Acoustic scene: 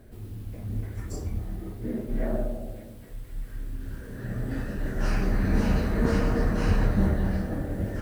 elevator